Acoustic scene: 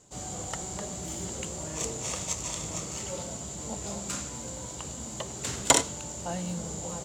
cafe